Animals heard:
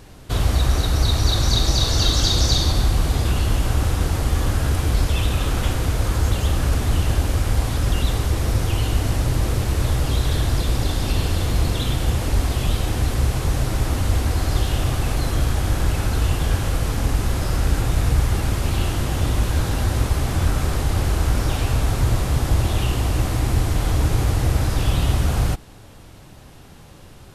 Ovenbird, Red-eyed Vireo